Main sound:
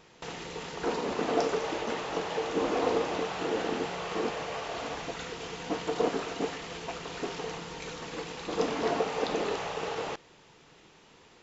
pump